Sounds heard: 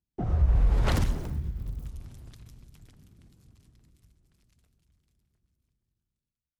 fire